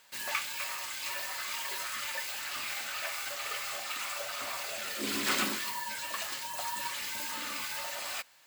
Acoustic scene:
kitchen